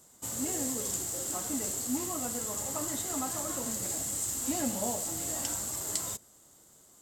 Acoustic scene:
restaurant